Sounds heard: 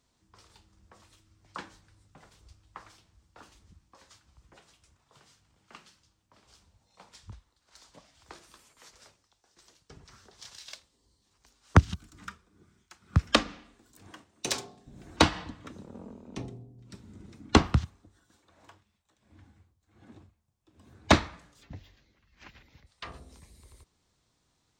footsteps, wardrobe drawer open close